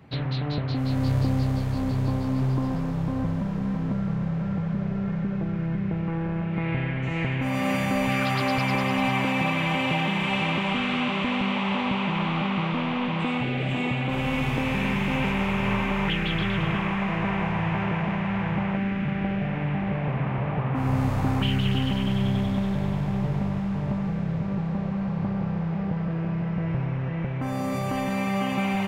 BCO - rose lemonade.
Warm, drifting pads are a foundation for a dancing melody and whispy lead.